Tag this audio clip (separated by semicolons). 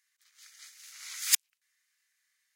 metal; clang; cycle; steel; rattle; metallic; piezo; frottement